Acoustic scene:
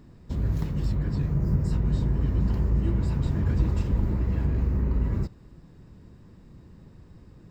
car